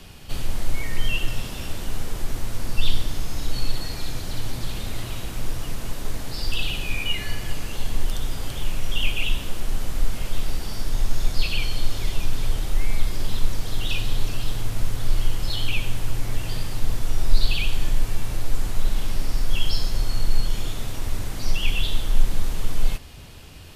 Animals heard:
Black-throated Green Warbler, Eastern Wood pewee, Ovenbird, Red-eyed Vireo, Wood Thrush